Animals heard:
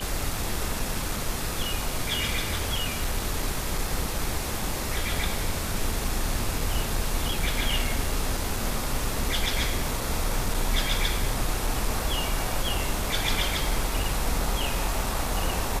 American Robin, Steller's Jay